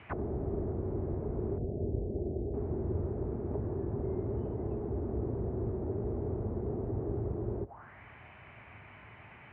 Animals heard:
Hermit Thrush, Ovenbird